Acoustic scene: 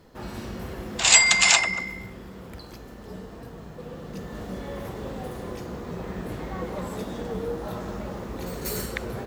cafe